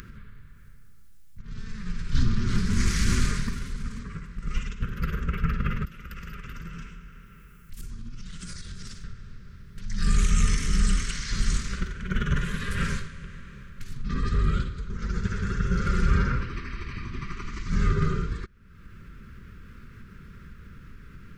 Predator creatures
Played around with couple of animal sounds made by various people.
Sounds by:
scary, growl, roar, dinosaur, beast, creature, vocalization, monster, animal